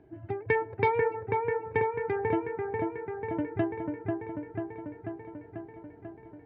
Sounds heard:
electric guitar, guitar, plucked string instrument, musical instrument, music